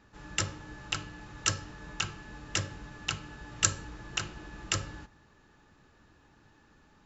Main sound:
valve